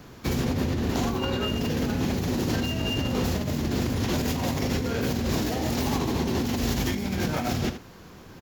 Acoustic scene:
subway station